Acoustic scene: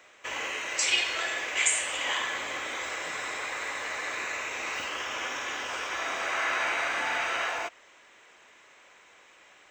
subway